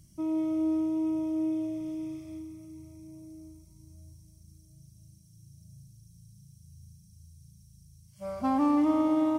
Duduk Armenian Sample Sound
woodwind, duduk, double-reed, aerophone